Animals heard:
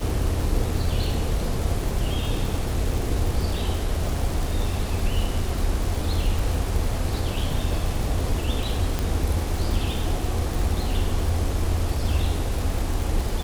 Red-eyed Vireo